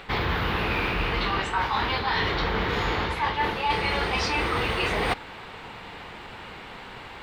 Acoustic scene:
subway